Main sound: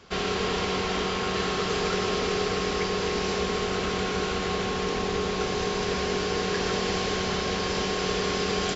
pump